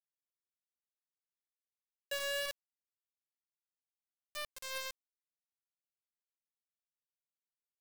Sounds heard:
wind instrument and woodwind instrument, musical instrument, music